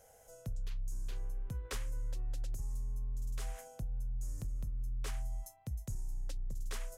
Dre style rap loop
dr, dre, gangster, hip, hip-hop, hiphop, hop, loop, rap